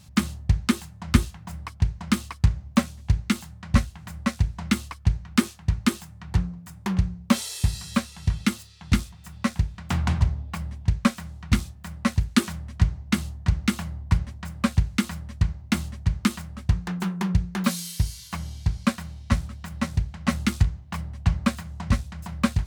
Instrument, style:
drum kit, jazz